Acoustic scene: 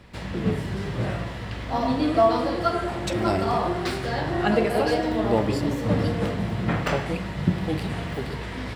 cafe